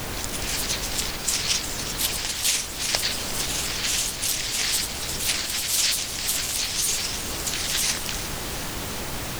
walking through autumn leaves
Walking through the crunchy autumn leaves
autumn, crunch, crunchy, foot, footstep, leaf, leaves, trees, walk, walking